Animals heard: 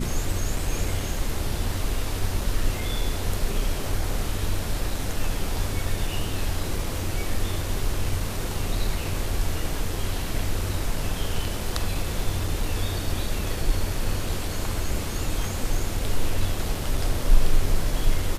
Black-and-white Warbler, Blue Jay, Red-eyed Vireo, White-throated Sparrow